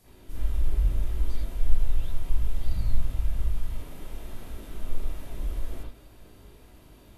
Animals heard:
Hawaii Amakihi, House Finch